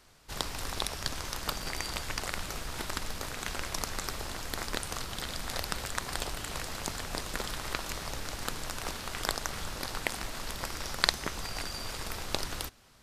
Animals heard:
Black-throated Green Warbler